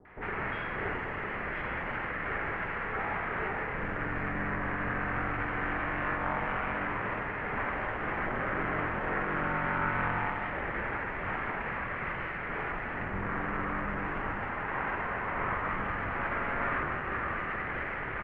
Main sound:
power drill